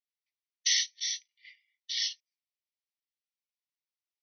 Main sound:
sniff